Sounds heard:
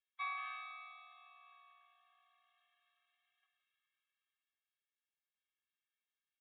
acoustic guitar, strum, guitar, plucked string instrument, musical instrument, music